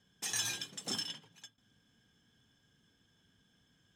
22c. rattling cups
the rattling of coffee cups
bar, coffee, espresso, machine